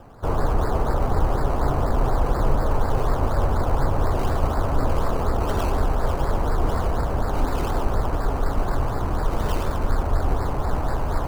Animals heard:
Red-eyed Vireo, Scarlet Tanager